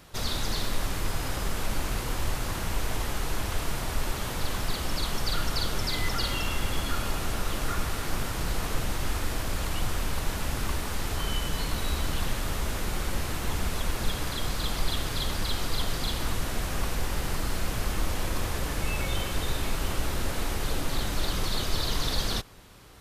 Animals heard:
American Crow, Hermit Thrush, Ovenbird